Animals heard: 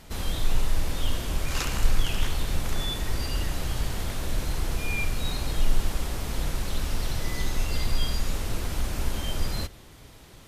Black-throated Green Warbler, Hermit Thrush, Ovenbird, Red-eyed Vireo, Scarlet Tanager